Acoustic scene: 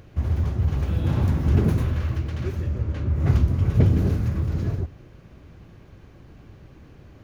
bus